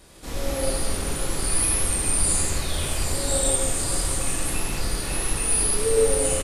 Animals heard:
Chestnut-capped Brushfinch, unidentified bird